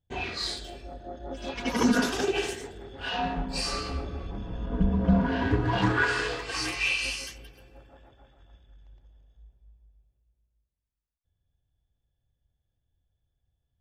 Creative Sounddesigns and Soundscapes made of my own Samples.
Sounds were manipulated and combined in very different ways.
Enjoy :)
Alien, Artificial, Creepy, Lifeform, Scary, Sci-Fi, Sound-Effect, Space, Spaceship, Transmission, Voice